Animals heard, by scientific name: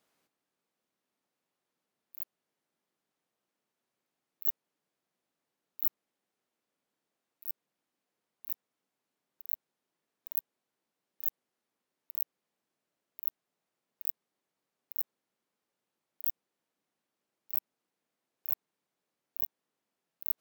Phaneroptera nana